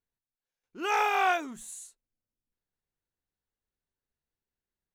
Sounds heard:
shout, human voice